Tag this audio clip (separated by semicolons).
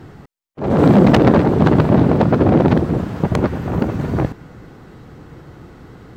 blowing; wind; windy